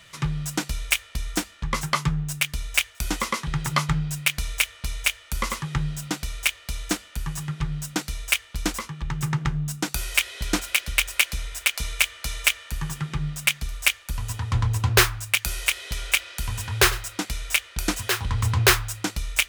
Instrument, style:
drum kit, latin